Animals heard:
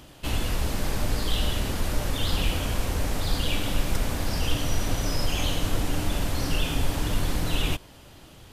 Black-throated Green Warbler, Red-eyed Vireo